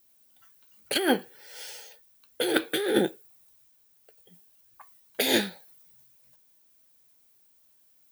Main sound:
throat clearing